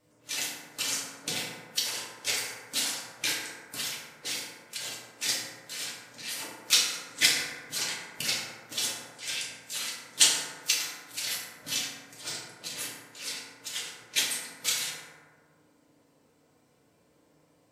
Walking around in squishy shoes
Like your shoes got all sogged up in the rain, and you're walking around inside wearing them. Or, like you're jumping up and down on top of sponges; I won't begrudge you if you want to use it for that.
feet, footsteps, socks, soggy, walk, walking